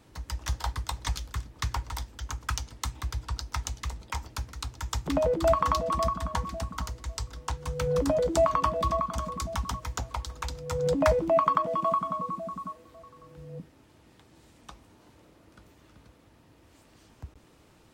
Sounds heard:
keyboard typing, phone ringing